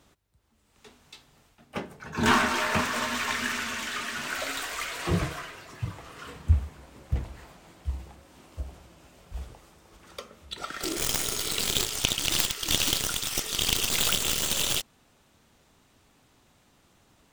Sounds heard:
footsteps, running water, toilet flushing